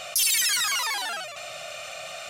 sfx-downward-5
Made with a KORG minilogue